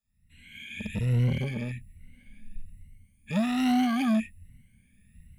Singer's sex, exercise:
male, long tones